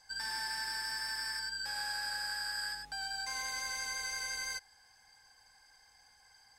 Another pause signal downloaded by 'the Seal' Boise/ID. There is need of a simultaneous intergalactic voice translator.
galaxy, news, times, SPACE, spaceship, broadcasting